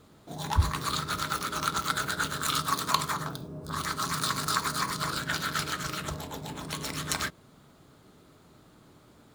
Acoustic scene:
restroom